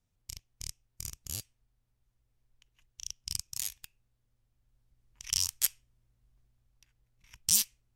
Knife-Spoon2
Using a serrated knife on the edge of a small spoon, recorded with Neumann TLM103